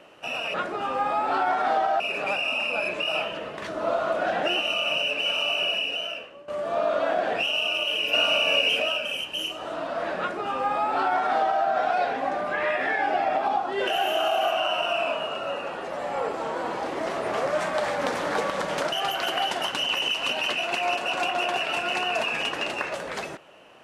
A recording made during the Tennjin festival in Osaka Japan. Men carrying a large heavy cart during a procession.